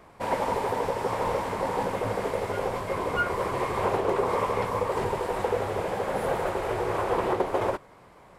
between two train carriages, recorded with the xy microphone of the zoom h2n